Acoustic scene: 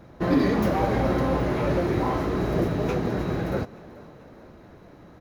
subway